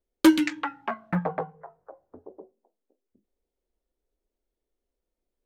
Pringle 7 - Knick Knack
hitting a Pringles Can + FX
loop, metallic, percussion, percussion-loop, rhythm